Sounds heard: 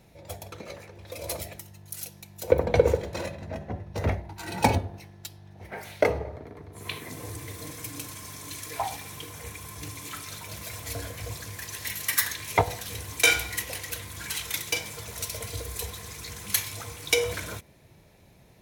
cutlery dishes, running water